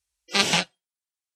hf junkharmonica c
A traditional spasm band instrument: A comb with a piece of paper over it.